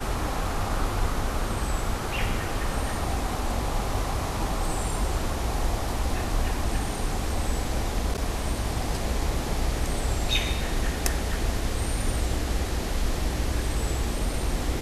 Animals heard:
American Robin